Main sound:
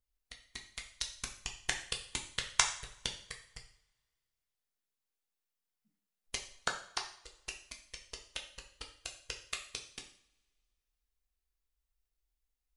clapping